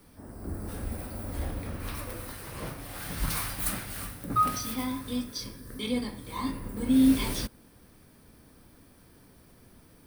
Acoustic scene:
elevator